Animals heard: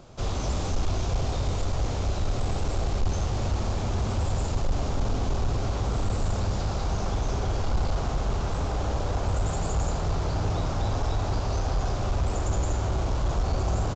American Goldfinch, Black-capped Chickadee